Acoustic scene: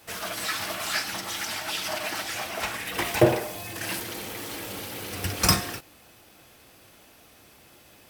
kitchen